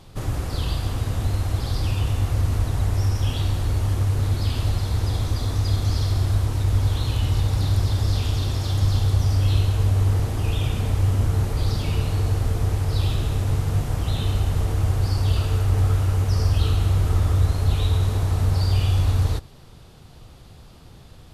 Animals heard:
Ovenbird, Red-eyed Vireo